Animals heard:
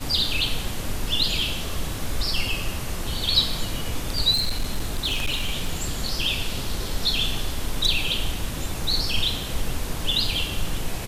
Red-eyed Vireo